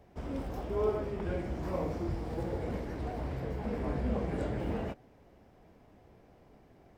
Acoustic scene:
subway station